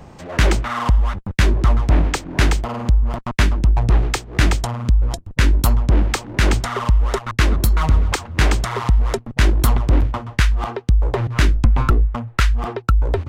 Vocal Like Beats 2
A beat that contains vocal-like formants.
Complex, Filter, Vocal-like, Beat, formant